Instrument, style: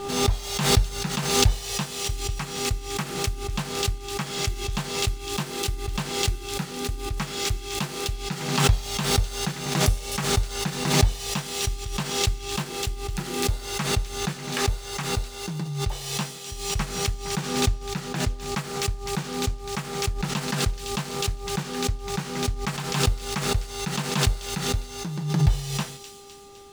drum kit, rock